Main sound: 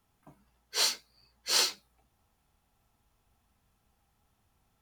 sniff